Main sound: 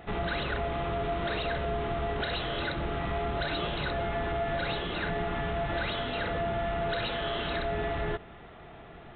slide rail